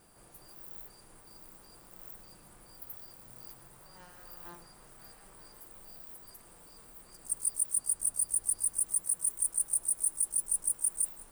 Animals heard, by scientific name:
Poecilimon ornatus